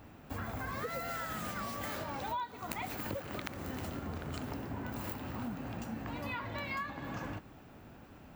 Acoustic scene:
residential area